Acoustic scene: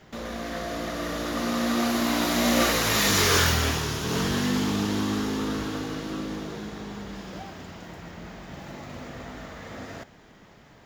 street